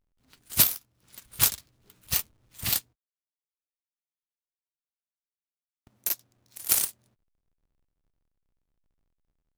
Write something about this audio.
Me juggling and fooling around with a handful of coins. At the beginning inside a purse, then directly in my hands.
Recorded with a Rode NT1000 through a Focusrite Saffire.